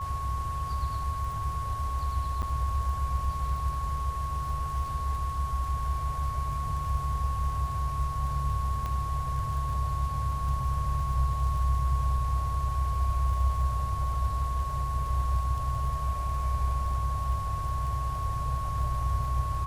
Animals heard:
American Goldfinch